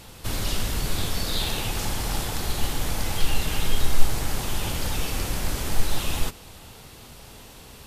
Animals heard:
Red-eyed Vireo